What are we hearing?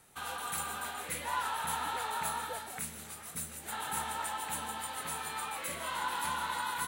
southern Spanish christmas chorus singing in the street, some percussion, and other voices / coro de campanilleros cantando en la calle, panderetas y otras voces